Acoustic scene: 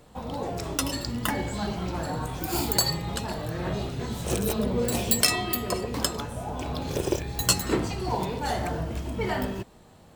restaurant